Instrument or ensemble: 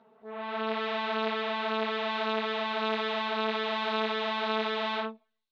trombone